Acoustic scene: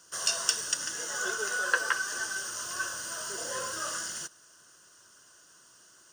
restaurant